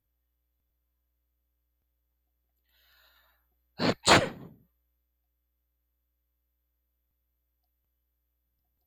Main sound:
sneeze